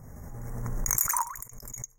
sh ice cube drop into glass 2
Dropping a couple of ice cubes into a cocktail glass with liquid in it. Schoeps CMC641 microphone, Sound Devices 442 mixer, Edirol R4-Pro recorder.
drop, glass, ice-cubes